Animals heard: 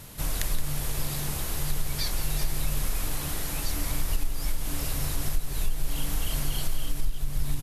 Black Francolin, Hawaii Amakihi